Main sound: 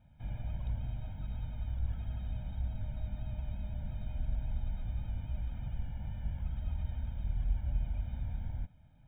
mosquito